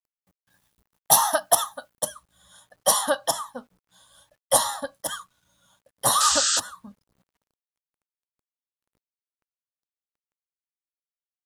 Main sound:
cough